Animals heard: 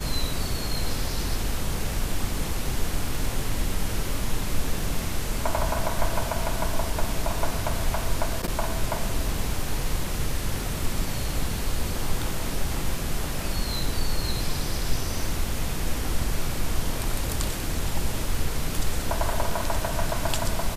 Black-throated Blue Warbler, Yellow-bellied Sapsucker